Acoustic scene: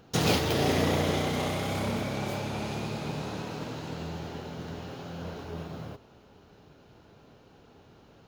residential area